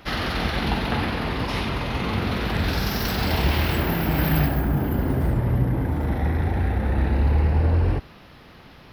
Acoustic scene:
street